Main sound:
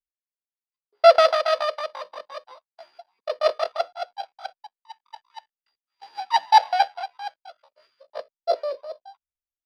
laughter